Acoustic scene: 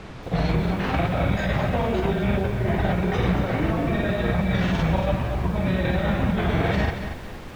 restaurant